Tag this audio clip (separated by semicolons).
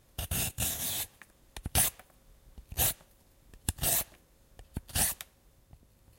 carrot; cook; cooking; cuisine; cutting; eat; eplucher; eplucheur; food; kitchen; knife; legumes; nourriture; organic; peeler; peeling; slicing; vegetable; vegetables